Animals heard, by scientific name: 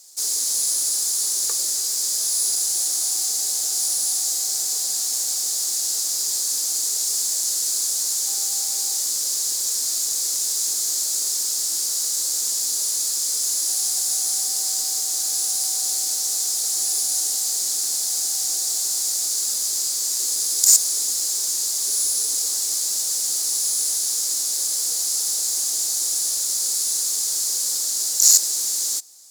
Pseudosubria bispinosa